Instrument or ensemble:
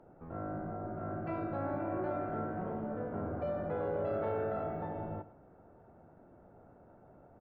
solo piano